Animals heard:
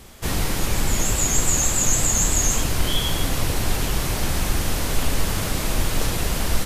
Black-and-white Warbler, Veery